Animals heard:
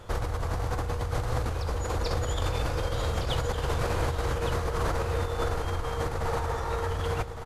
Black-capped Chickadee, Gray Catbird